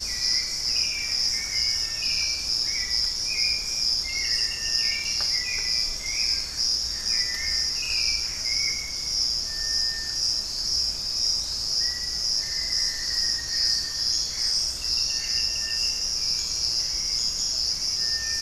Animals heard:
Black-faced Antthrush, Gray Antbird, Hauxwell's Thrush, Little Tinamou